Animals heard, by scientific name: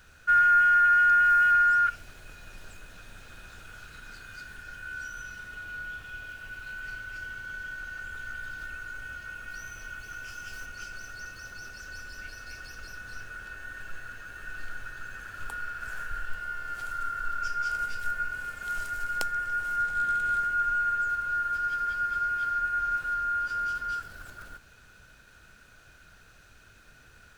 Quesada gigas